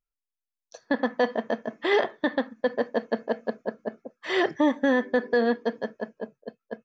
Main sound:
laughter